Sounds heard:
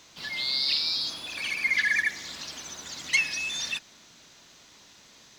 bird, wild animals, animal